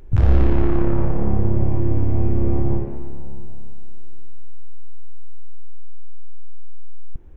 Angry Boat 4
My take on the epic and ominous orchestral "BRRRRRRRRRM" sound often found in movie trailers, such as Inception, Shutter Island and Prometheus. I've nicknamed it the 'Angry Boat'.
This is Angry Boat sound 4, which has a digital distortion effect to give it a more robotic sound.
Made with Mixcraft.
angry-boat, BRRRRRRRRRRRRM, distortion, epic, horn, Inception, movie-trailer, ominous, Prometheus, Shutter-Island, strings, tension, trailer-music